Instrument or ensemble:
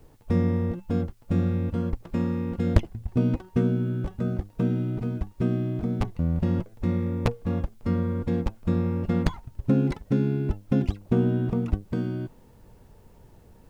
acoustic guitar